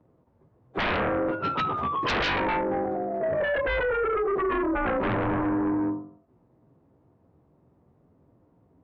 Chromatic Scale on Keyboard